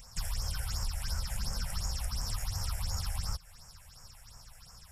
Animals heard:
American Crow